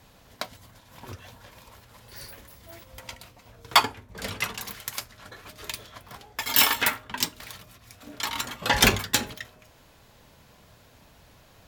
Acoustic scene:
kitchen